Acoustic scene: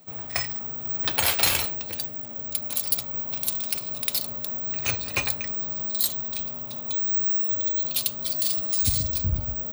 kitchen